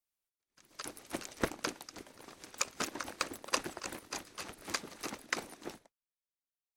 A soldier running with his gear through an open field.
sound, sfx, soundeffect